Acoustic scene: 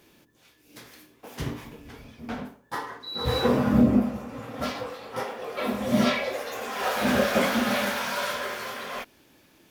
restroom